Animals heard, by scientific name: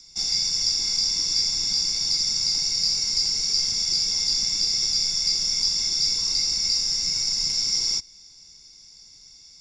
Dendropsophus cruzi